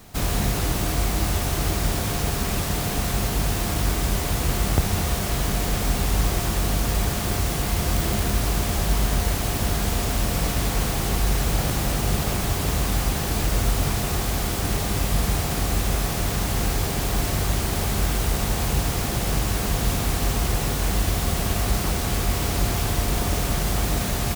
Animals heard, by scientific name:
Poecilimon paros